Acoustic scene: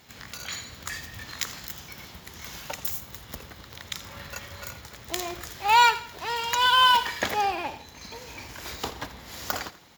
park